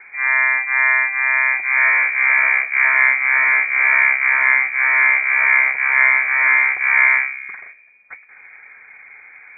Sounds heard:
organ, keyboard (musical), musical instrument, music